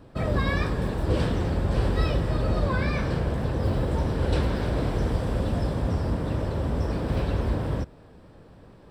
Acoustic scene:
residential area